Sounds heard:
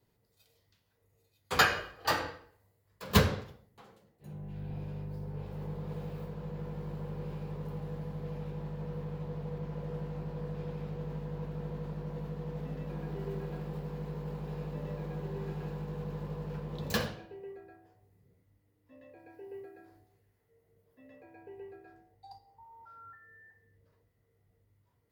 cutlery dishes, microwave, phone ringing